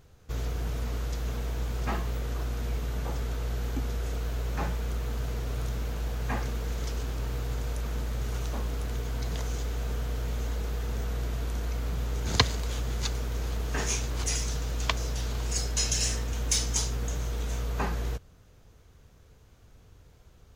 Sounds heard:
cutlery dishes